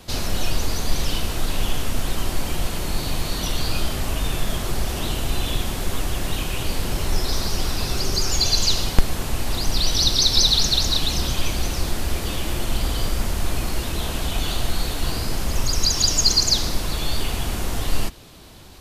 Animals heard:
Black-throated Blue Warbler, Blue Jay, Chestnut-sided Warbler, Red-eyed Vireo